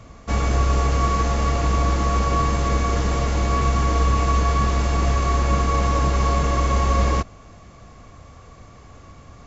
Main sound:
fan